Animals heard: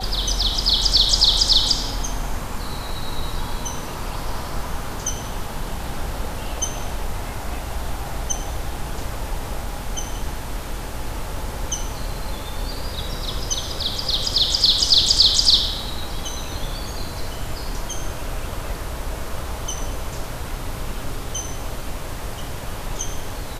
Ovenbird, Rose-breasted Grosbeak, Winter Wren